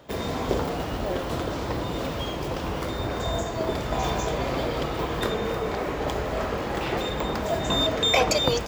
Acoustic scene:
subway station